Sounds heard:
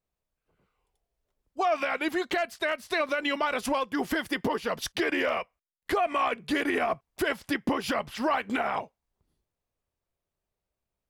yell, shout, human voice